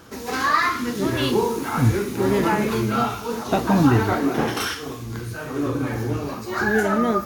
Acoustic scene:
restaurant